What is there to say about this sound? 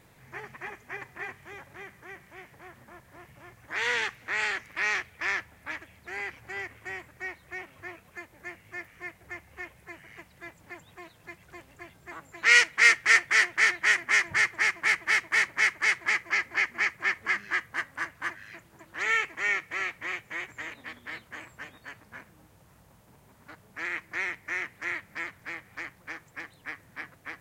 Canards andernos 2014 3
Des canards enregistrés dans le bassin d'Arcachon.
Some ducks I recorded in the South of France (near Bordeaux).